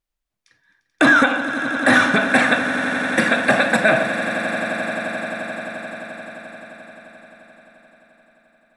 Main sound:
cough